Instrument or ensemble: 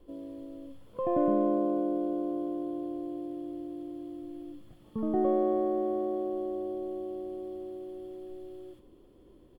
electric guitar